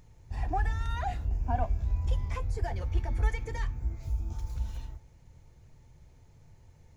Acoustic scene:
car